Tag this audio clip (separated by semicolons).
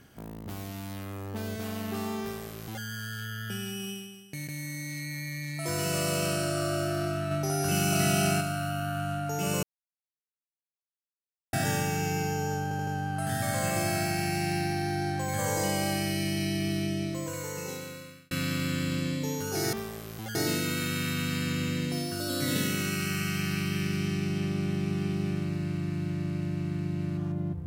Keyboard; PSS-370; Yamaha